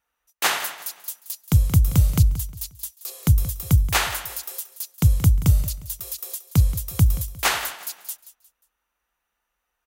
On Road 32bars NO MIX
Made in FL Studio 10s FPC drum machine plugin and do not know how to, if possible apply each shot to the mixer so this is UNMIXED